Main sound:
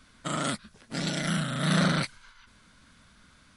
dog bark